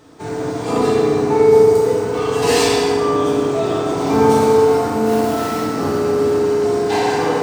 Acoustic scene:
cafe